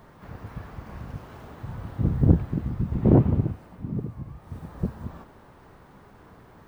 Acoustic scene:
residential area